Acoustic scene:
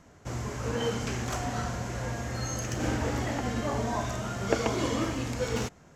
restaurant